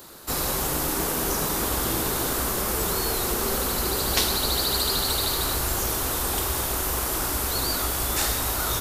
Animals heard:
Black-throated Blue Warbler, Eastern Wood pewee, Pine Warbler